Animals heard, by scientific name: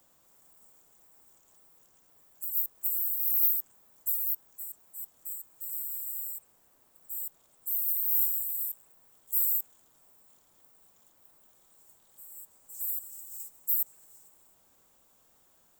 Ctenodecticus ramburi